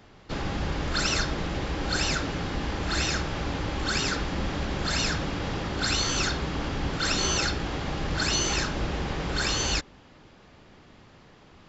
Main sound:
slide rail